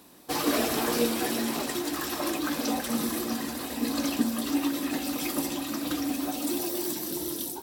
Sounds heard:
running water, toilet flushing